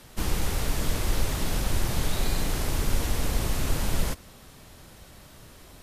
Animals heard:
Hermit Thrush